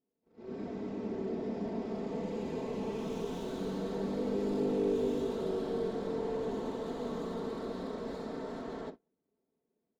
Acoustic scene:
street